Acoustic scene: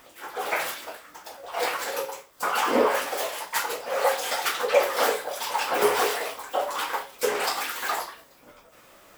restroom